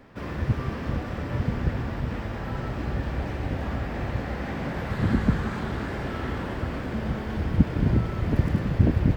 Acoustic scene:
street